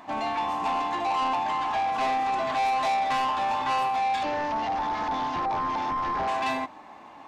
Harp player from Peru playing a popular tune before starting the parade at the Berlin Carnival of Cultures May 2010(Karneval der Kulturen). Zoom H2